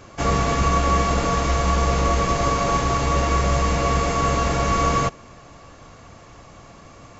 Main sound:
fan